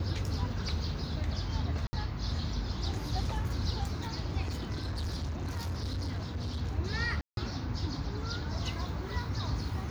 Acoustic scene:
park